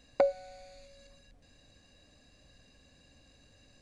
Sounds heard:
keyboard (musical), musical instrument, music